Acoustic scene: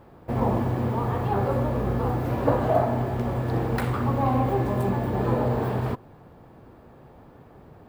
cafe